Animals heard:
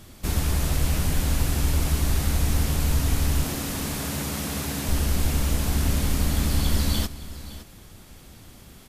Ovenbird